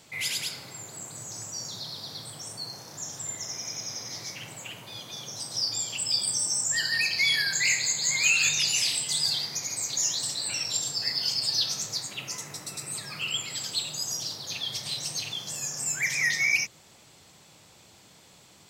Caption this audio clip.
Gloucestershire wood in late April. Mid-morning. Birdsong. Blackbird and others